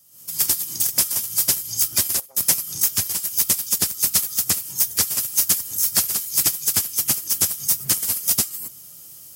En las parrandas usan como parte de la percusión menor, el chapero un instrumento fabricado de con chapas de metal fijados con clavos en un trozo de madera. Se toca golpeando el chapero con las manos como se hace con la pandereta. Este sonido fue grabado como parte de una entrevista realizada a Rafael Rondón, director del grupo "El Valle". Se realizó una grabación simple con un celular Sony y luego se editó con Audacity, se ecualizó y normalizó.
"In the parrandas they use as part of the minor percussion, the chapero, an instrument made of metal sheets fixed with nails in a piece of wood. It is played by hitting the hatboy with the hands as with the tambourine. This sound was recorded as part of an interview with Rafael Rondón, director of the group "El Valle".